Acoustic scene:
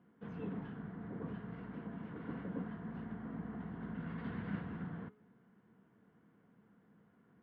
bus